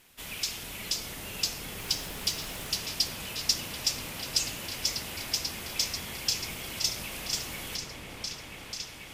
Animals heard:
Northern Double-collared Sunbird